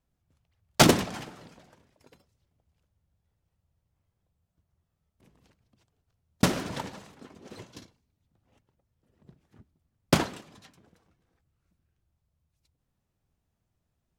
Hitting a broken metal dishwasher with a sledge-axe.